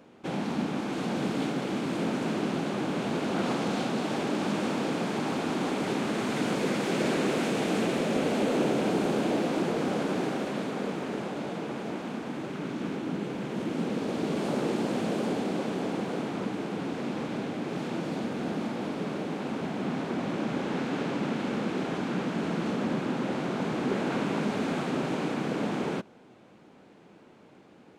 North Atlantic Waves
North Atlantic rollers on the Cornish coast in March. Some birds can be heard also. Lots of waves and sea.
coast, birds, woolacombe, ocean, gulls, kernow, cornwall, atlantic, sea, waves, north